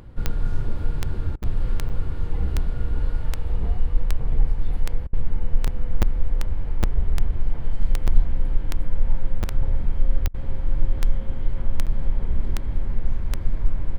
Inside of the Gandia's train
This excerpt describes the inside sound of Gandia’s train on afternoon. (Valencia, Spain).
Recorded with binaural Zoom H4n about 19h30 on 13-11-2014